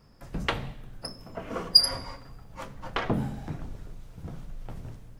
Me shaking a large folding table (folded into an upright position). Originally designed to sound like the bookcase hiding the door to the secret annex in a production of The Diary of Anne Frank.